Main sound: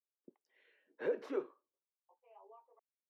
sneeze